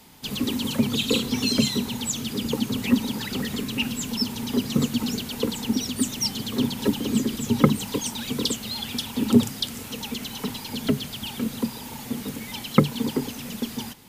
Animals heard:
Scarlet-chested Sunbird, Speckled Mousebird, White-headed Buffalo-Weaver